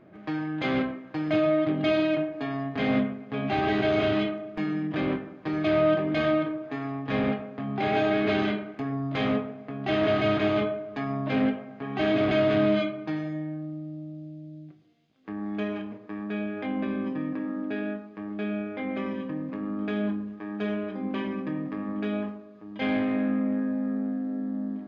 melody of mine
Recorded rhythm part. Could be used as background music, or in your composition if you want so. I'm sorry for that quality and some little noises
electric, guitar, indie